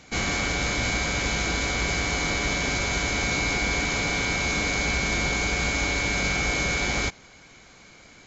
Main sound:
pump